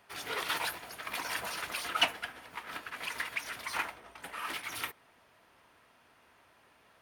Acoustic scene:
kitchen